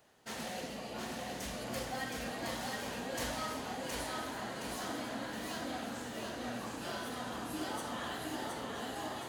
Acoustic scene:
crowded indoor